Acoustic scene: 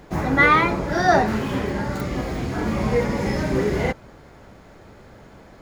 crowded indoor